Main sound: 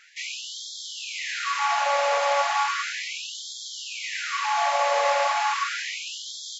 fan